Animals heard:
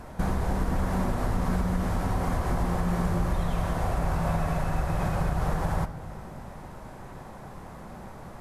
Northern Flicker